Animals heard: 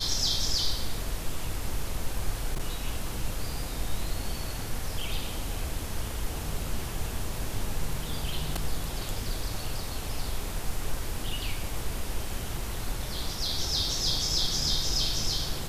Eastern Wood pewee, Ovenbird, Red-eyed Vireo